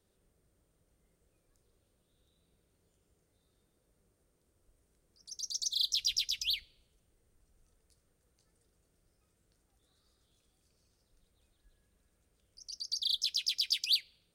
chaffinch black forest
Chaffinch singing at dusk in the forest of Baiersbronn, Black Forest, in southern Germany. Vivanco EM35 on parabolic dish with preamp into Marantz PMD 671.
dusk, fringilla-coelebs, forest